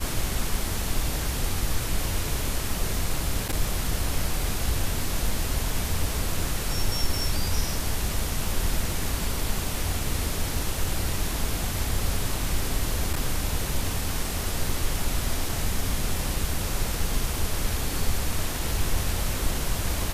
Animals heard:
Black-throated Green Warbler